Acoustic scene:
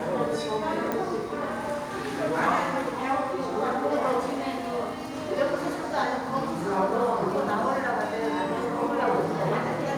crowded indoor